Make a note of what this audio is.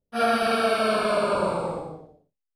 Sci-Fi Generator Shutdown
Paulstretched the voice of a friend (recorded with a Zoom H2, permission obtained) in Audacity and added freeverb and sliding speed/pitch shift.